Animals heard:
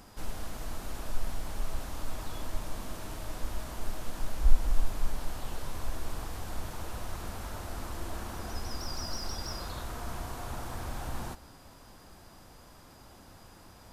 Blue-headed Vireo, Yellow-rumped Warbler